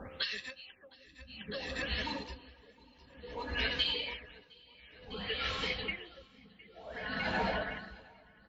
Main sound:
laughter